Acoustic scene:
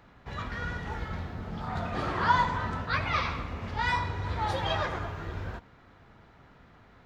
residential area